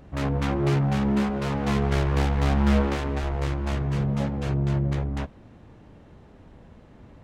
Seamless suspense music loop and bassline for dark thrillers, sci-fi films and indie videogames, codenamed as J8 ("Jay Eight") by myself.
I coupled the following VST's to create this sound:
~ (Ins) BALLTEARER for generating a dark oscillating sustain bass
~ (FX) killerGATE+ for filtering the bass through a rhythmic gate
~ (FX) NI METAVERB for adding a subtle reverb "presence" in highs
~ (FX) NI MAXIMIZER for boosting the audio and adding more depth
~ (MASTER) final audio mastering (volume, frequency range, etc.)
Audio produced and recorded with NI MASCHINE software
and converted down to 16-bit for smaller filesize.
or import as a sample in FL Studio, Synapse Orion, NI Maschine, etc.
Check also my Novakill VST Review Topic.
ambience, ambient, atmosphere, balltearer, bass, bassline, dark, electro, electronic, killergate, loop, mastering, maximizer, metaverb, music, novakill, rhythmic, seamless, suspense, synth, thriller, vst, vsti